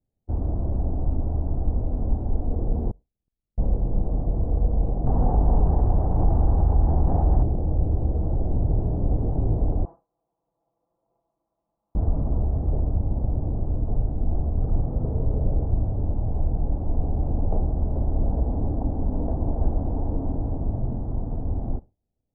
The sound of cicada in the trees after dusk outside of Zaim art lab, Yokohama, Japan.
cicada, insect, japan, nature, trill